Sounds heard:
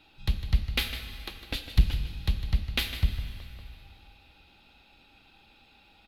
drum, drum kit, percussion, musical instrument, music